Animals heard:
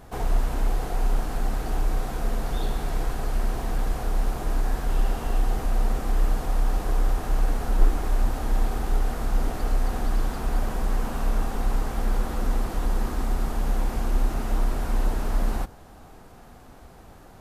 Blue-headed Vireo, Common Yellowthroat